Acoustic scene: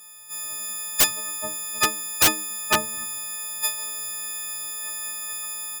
kitchen